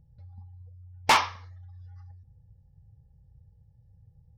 Foley- Face slap #2
This is a face slap. You might need to make it lower in editing cuz its really loud. Check out, my other sound effects, Punch Hard, and Great Punch #2! They are awesome, and..... Their Free!
face, fight, Hard, ouch, Slap